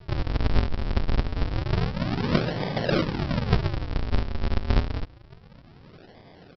moving floor escalator mechanical close3
floor, close, moving